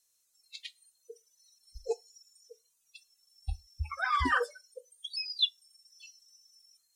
Seagulls recorded at Fort Taber, New Bedford, MA